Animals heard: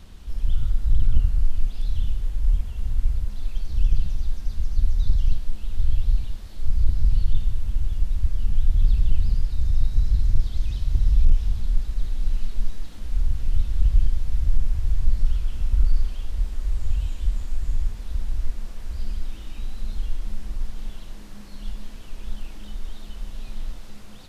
American Crow, Black-and-white Warbler, Eastern Wood pewee, Ovenbird, Red-eyed Vireo, Veery